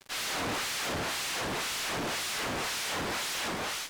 Sounds like something constantly sweeping back and forth.
Created using Chiptone by clicking the randomize button.